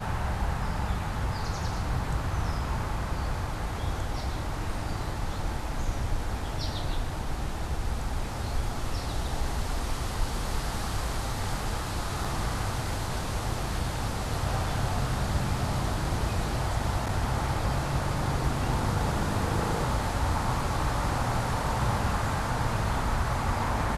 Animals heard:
American Goldfinch, Gray Catbird